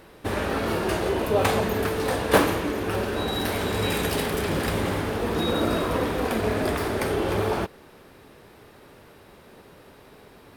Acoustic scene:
subway station